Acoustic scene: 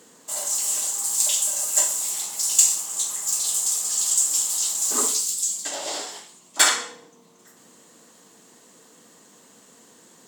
restroom